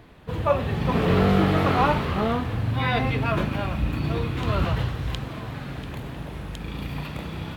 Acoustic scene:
residential area